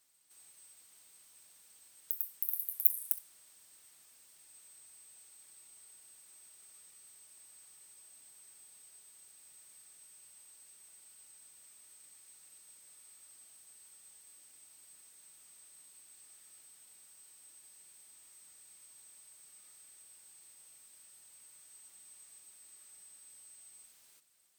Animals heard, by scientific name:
Isophya longicaudata